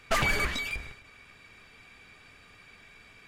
STAB 094 mastered 16 bit
Electronic percussion created with Metaphysical Function from Native Instruments within Cubase SX. Mastering done within Wavelab using Elemental Audio and TC plugins. A weird spacy short electronic effect for synthetic soundsculpturing. Mostly high frequencies.
electronic, percussion, stab